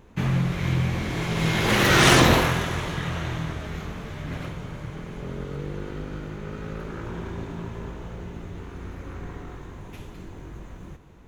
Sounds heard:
engine